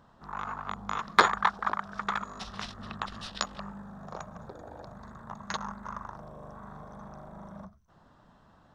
ExpressoCoffee mono 01
Expresso cups rattling against each other in a coffee machine.
Recorded with homemade contact mic attached to one of the cups with sticky tape.
Zoom H1 recorder.